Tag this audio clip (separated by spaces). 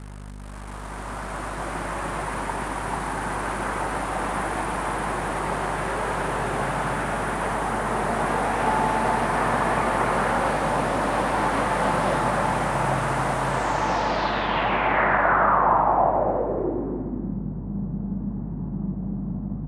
ambience Crickets field-recording R4 reed traffic wind